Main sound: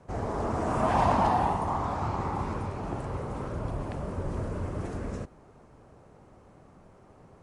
bus